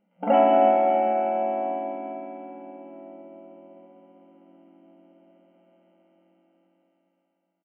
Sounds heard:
electric guitar, strum, guitar, plucked string instrument, musical instrument, music